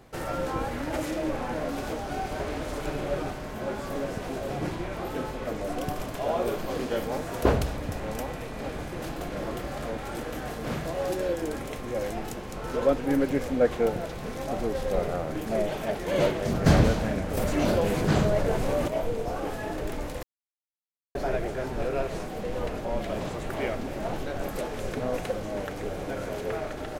We take a walk through Limerick's Milk Market. People sell and buy. We hear a lovely lady busking from 1.00 to 3.00.
Recorded with Sony PCM-D50.